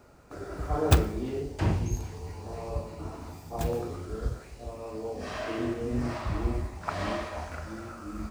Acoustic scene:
elevator